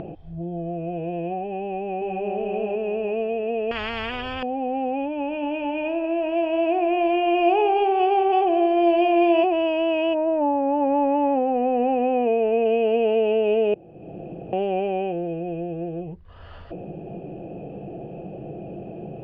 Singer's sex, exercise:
male, scales